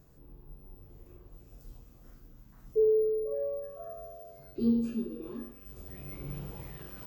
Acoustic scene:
elevator